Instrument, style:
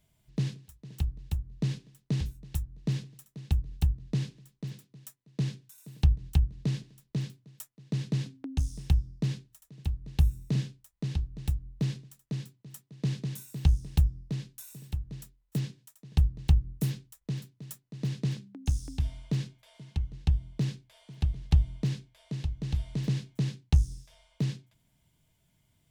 drum kit, rock